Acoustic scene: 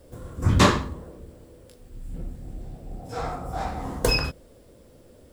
elevator